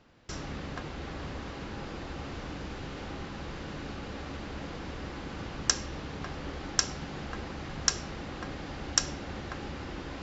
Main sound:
valve